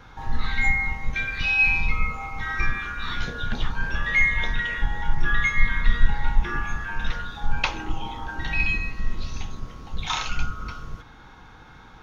field recording from automaton theater, dolly playing
music-box, wind-up